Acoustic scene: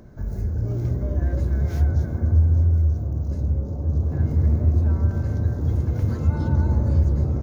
car